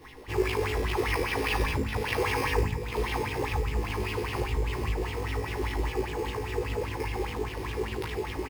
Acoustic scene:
residential area